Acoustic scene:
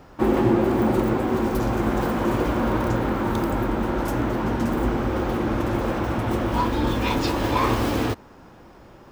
elevator